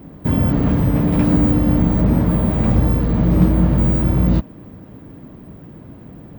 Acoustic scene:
bus